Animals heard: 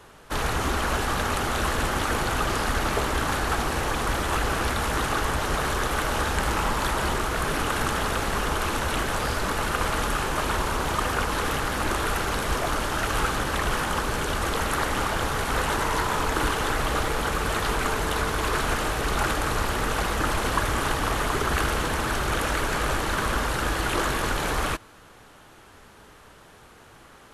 American Woodcock